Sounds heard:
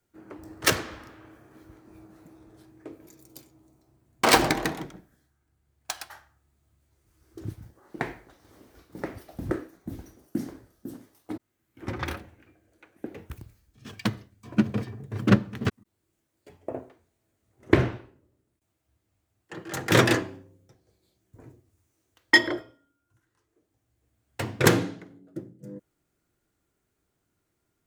cutlery dishes, door open close, footsteps, light switch, microwave